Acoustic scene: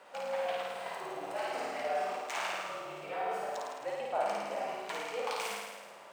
crowded indoor